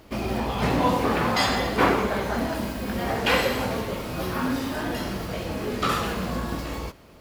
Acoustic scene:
crowded indoor